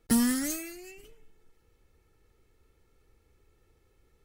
cartoon jump
cartoon style jumping sound